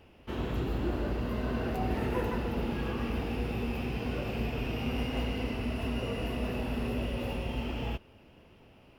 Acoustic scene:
subway station